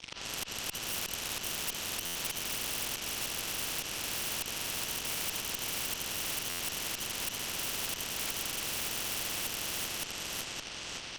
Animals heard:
Dusky-capped Greenlet, Golden-crowned Spadebill, Hauxwell's Thrush, Purple-throated Fruitcrow, White-crested Spadebill, White-throated Toucan